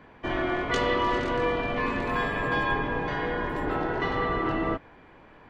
stone castle horror flick
Samples used:
a microwave
a child's time-stretched and reversed bellow
church bells and a couple other samples
Mention me and send me your work if you used this in anything.
ANY feedback is welcome
sound, track, dark, eerie, horror, ominous, soundscape, film